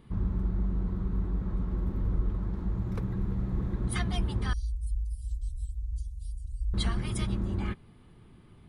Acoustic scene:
car